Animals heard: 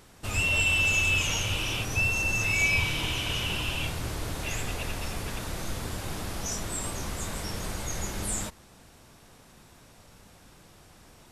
Chestnut-capped Brushfinch, Yellow-headed Caracara